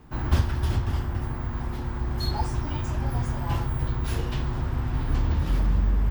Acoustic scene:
bus